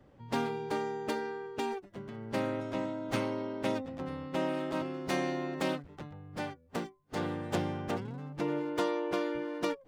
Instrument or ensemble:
acoustic guitar